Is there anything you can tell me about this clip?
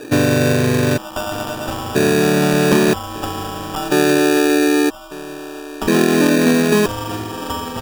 Was in a pile of older stuff about to be deleted! Can be applied to various styles.
NO MIXING APPLIED.